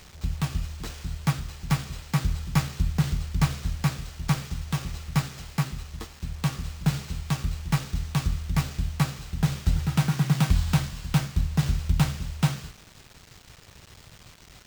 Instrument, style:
drum kit, punk